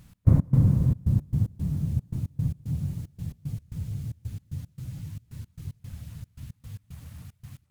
Frequency Impact 06
Synthesized using Adobe Audition
frequency, synthesis